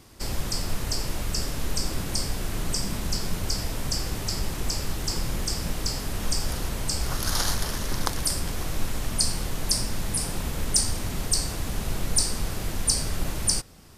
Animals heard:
Eastern Chipmunk